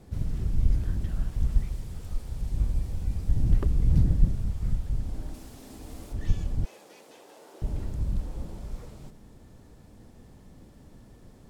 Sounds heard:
camera, mechanisms